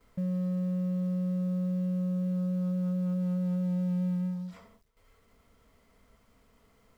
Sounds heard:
wind instrument and woodwind instrument, musical instrument, music